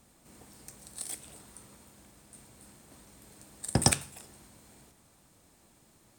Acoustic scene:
kitchen